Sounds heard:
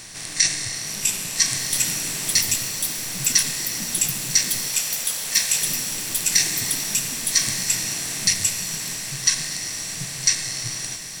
tick-tock, clock, mechanisms